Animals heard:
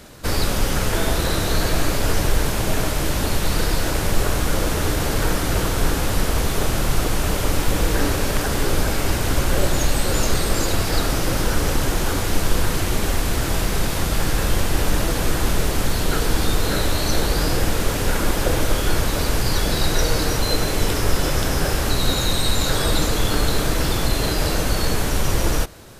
Black-throated Blue Warbler, Blackburnian Warbler, Ovenbird, Winter Wren